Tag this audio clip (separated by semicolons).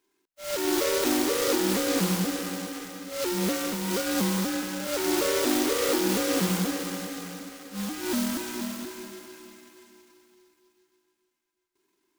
pad; synth